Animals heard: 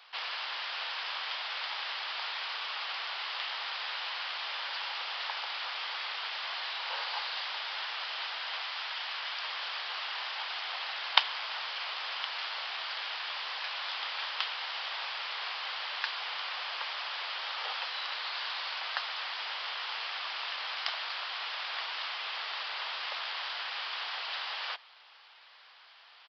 Black-throated Blue Warbler